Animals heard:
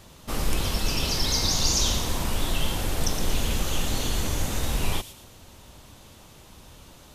Black-and-white Warbler, Chestnut-sided Warbler, Red-eyed Vireo